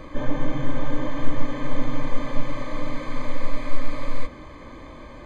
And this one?
126 The Shimmering D (polished)
A heavily processed dark drone, being the result of an Iris (birdsong) experiment.
Noise, Atmosphere, Dark, FX